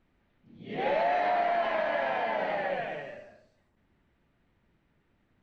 Audience Unison Yes
Recorded with Sony HXR-MC50U Camcorder with an audience of about 40.
crowd, audience, yes, unison, mob